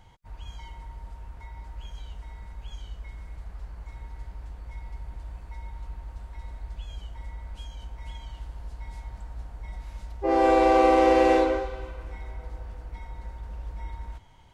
Diesel Locomotive approaches slowly, Air Horn and bells along with
engine sounds. This sample pack is numbered chronologically as edited
from the original recording: Engine approaches from left with recording
#1 and exits to the right with recording #5. Recordings are of a Diesel
locomotive approaching and mating with the rear of a freight train
outside of a wherehouse in Austin, Tx. Rode NT4 mic into Sound Devices MixPre, recorded at 16bit 44.1 with Sony Hi-Md. Edited In Cubase.